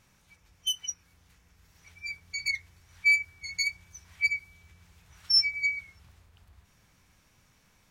Mutteri, vääntö kiinni ja auki / A rusty nut, twisting a nut, tightening and screwing loose, metal creaking and squeaking, a close sound, interior
Ruosteinen mutteri, kiristetään kiinni, ruuvataan auki, narinaa ja vinkumista. Lähiääni. Sisä.
Paikka/Place: Suomi / Finland / Vihti, Palajärvi
Aika/Date: 04.12 1995
Creak, Field-recording, Finland, Finnish-Broadcasting-Company, Interior, Iron, Metal, Metalli, Mutteri, Narista, Nut, Rauta, Ruuvata, Screw, Soundfx, Squeak, Suomi, Tehosteet, Vinkua, Yle, Yleisradio